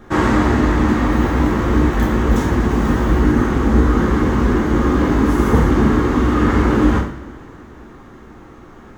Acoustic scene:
subway